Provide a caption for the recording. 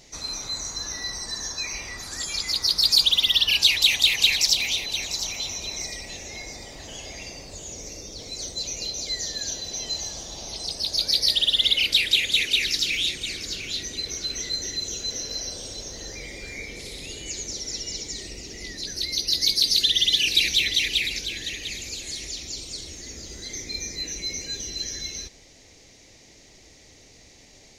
forest sound mixed with audacity